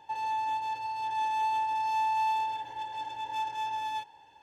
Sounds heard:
bowed string instrument, musical instrument, music